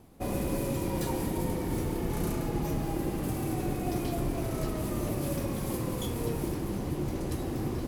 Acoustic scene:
subway station